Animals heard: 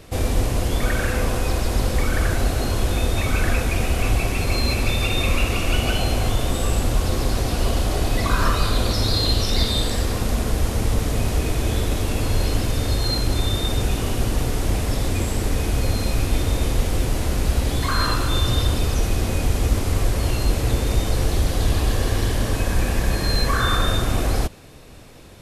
Black-capped Chickadee, Common Yellowthroat, Northern Flicker, Red-bellied Woodpecker